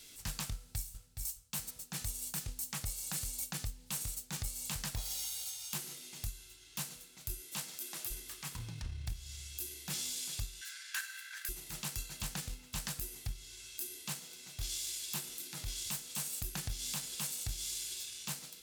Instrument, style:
drum kit, funk